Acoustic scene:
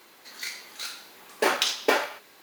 restroom